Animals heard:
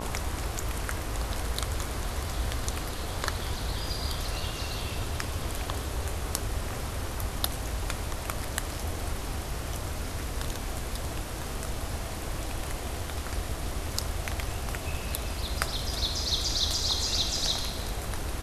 Ovenbird